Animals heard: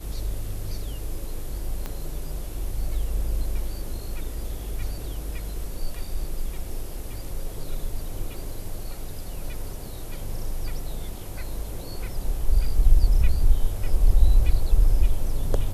Erckel's Francolin, Eurasian Skylark, Hawaii Amakihi